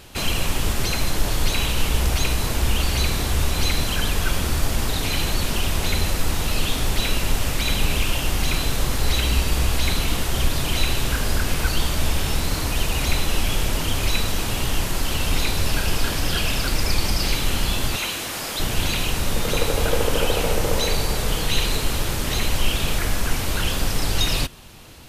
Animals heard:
American Robin, Eastern Wood pewee, Ovenbird, Pileated Woodpecker, Red-eyed Vireo, Scarlet Tanager